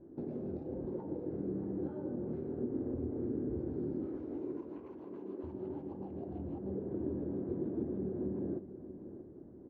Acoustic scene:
restroom